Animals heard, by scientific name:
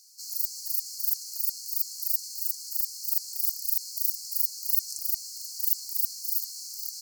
Platycleis albopunctata